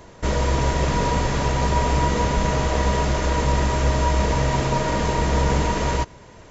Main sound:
fan